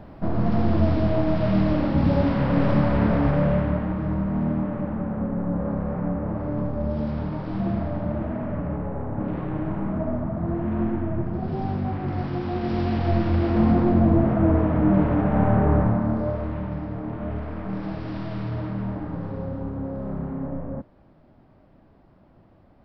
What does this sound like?
original sound is taken from a well known analog synth and is heavily processed with granular-fx, bit-reduction, reverb, filtering, pitch-shifting and other effects...